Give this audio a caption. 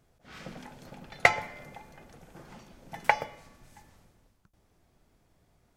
Sound of periodicals machinery in library.
Recorded at the comunication campus of the UPF, Barcelona, Spain; in library's basement, in periodicals room.
campus-upf, perdiodical